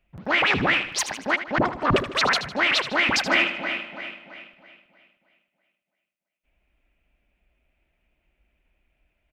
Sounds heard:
scratching (performance technique), musical instrument, music